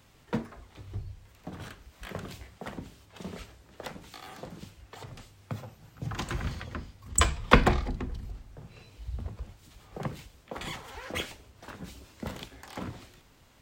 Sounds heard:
footsteps, window open close